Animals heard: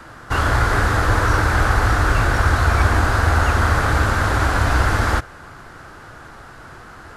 Gray Catbird